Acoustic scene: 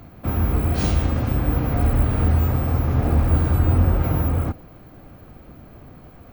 bus